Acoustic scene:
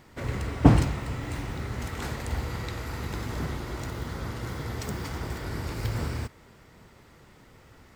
residential area